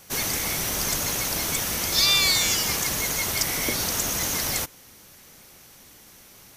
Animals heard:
Black-winged Lapwing, Hadada Ibis